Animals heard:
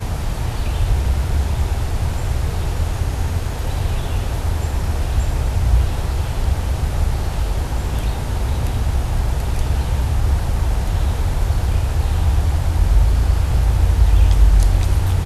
Red-eyed Vireo